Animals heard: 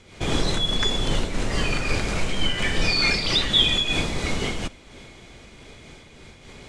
Iiwi